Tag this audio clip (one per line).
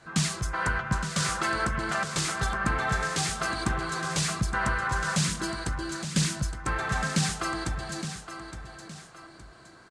120bpm
Beach
Chill
Cinematic
Dance
Drum
Drums
EDM
Eletro
Film
FX
Happy
House
Mastered
Movie
Music
Party
Percussion
Soundtrack
Sun
Synth
Tropical